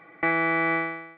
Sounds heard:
piano, keyboard (musical), musical instrument, music